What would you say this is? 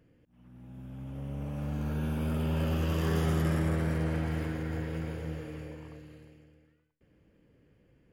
snowmobile pass by medium speed
snowmobile, pass, by